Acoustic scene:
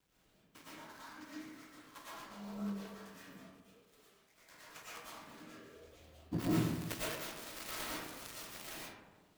restroom